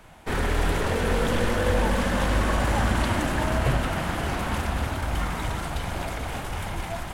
Alanis - Plaza de la Salud
Date: February 23rd, 2013
The sound of Plaza de la Salud in Alanis (Sevilla, Spain) in a cold winter evening. There are some bars around, with not many people inside.
Gear: Zoom H4N, windscreen
Fecha: 23 de febrero de 2013
El sonido de la Plaza de la Salud en Alanís (Sevilla, España) una noche fría de invierno. Hay algunos bares alrededor, no con demasiada gente dentro.
Equipo: Zoom H4N, antiviento
Espana, calle, cars, field-recording, grabacion-de-campo, plaza, traffic, trafico, village